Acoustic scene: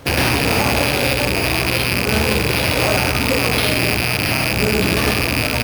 restaurant